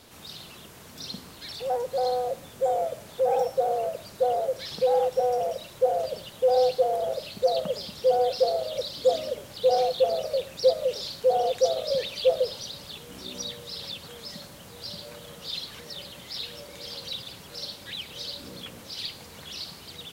A Woodpigeon cooing
winter, nature, ambiance, birds, south-spain, forest, field-recording, pigeon